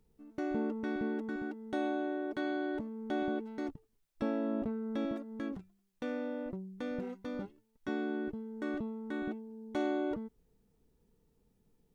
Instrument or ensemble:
acoustic guitar